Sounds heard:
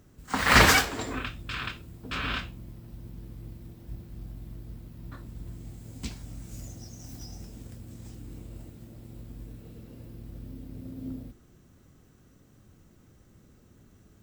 window open close